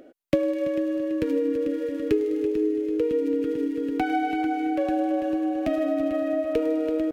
Citron-Short
Synthetic electronic melody